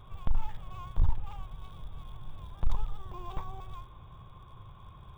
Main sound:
mosquito